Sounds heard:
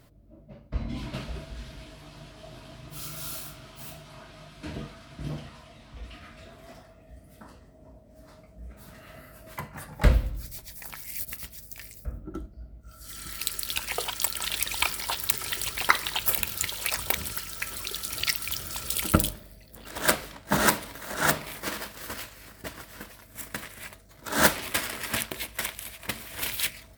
running water, toilet flushing